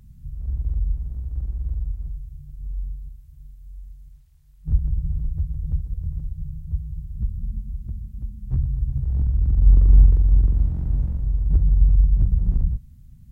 Fleur Schrank
Tripe OSC soundshape
Every bass note cames with his higher pitched brother
Effects: Echo, Reverb and maybe my usual ASIO soundcard bugs.